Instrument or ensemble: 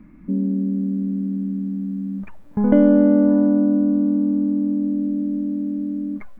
electric guitar